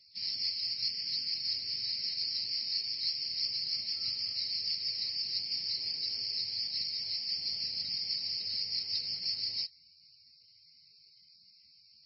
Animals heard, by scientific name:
Cicada orni